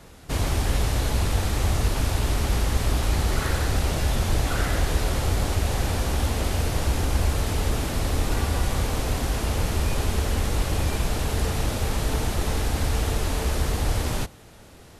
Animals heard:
Red-bellied Woodpecker